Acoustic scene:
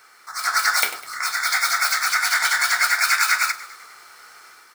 restroom